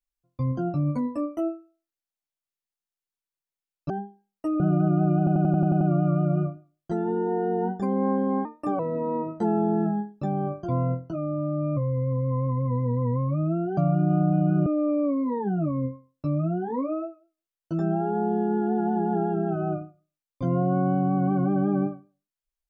Rugrats synth sounds
This is a wave of some sounds that remind me of what sound design for the rugrats cartoon backing music. I made the sounds using an fm synthesis patch on the iOS application "addictive synth" on my iPod touch and recorded the audio within the app. No post-processing was done to the audio.
Addictive, dx7, fm, Rugrats, synth